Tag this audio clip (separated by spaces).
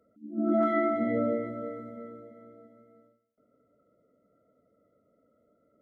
harp transformation set